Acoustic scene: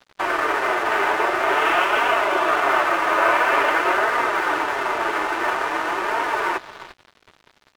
street